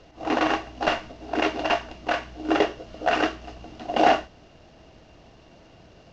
searching in trash can
trashcan, searching, garbaje